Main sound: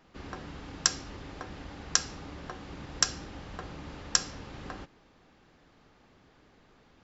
valve